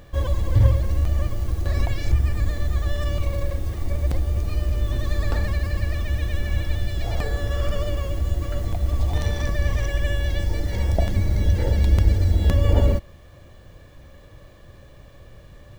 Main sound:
mosquito